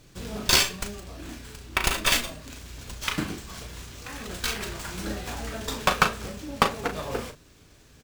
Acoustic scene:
restaurant